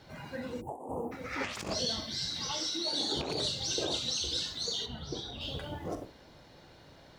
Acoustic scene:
residential area